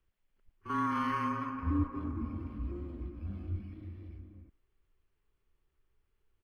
Dark Voice
Made with a recording of my cousian singing "We will, We will rock you!" Into the mic and edited with Audacity.
Horror, Unsettling, Spooky, Dark, Monster, Eerie, Scary, Jumpscare